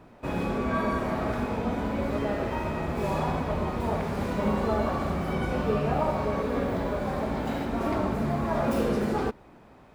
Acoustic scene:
cafe